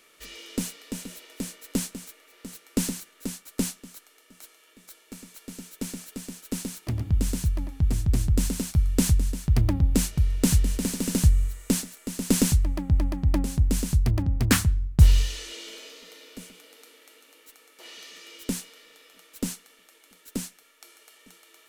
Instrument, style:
drum kit, jazz